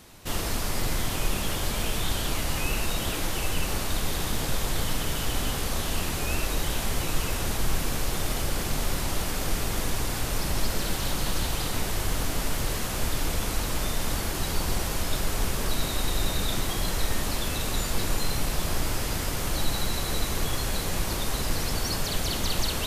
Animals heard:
Northern Waterthrush, Purple Finch, Winter Wren